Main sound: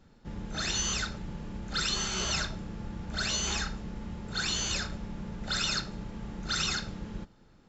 slide rail